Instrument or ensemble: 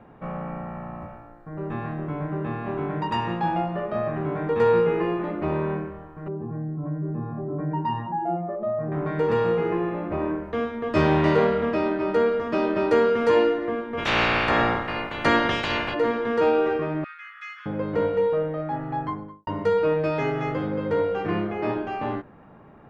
solo piano